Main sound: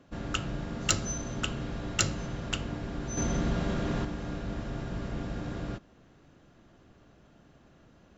valve